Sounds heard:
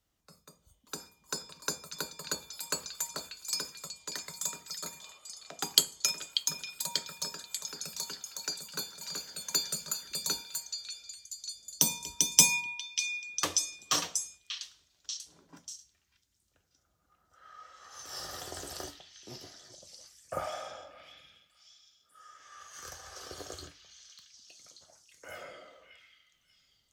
cutlery dishes